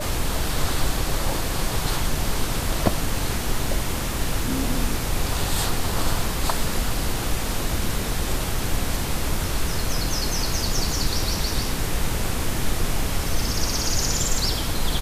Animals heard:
Nashville Warbler, Northern Parula, Ovenbird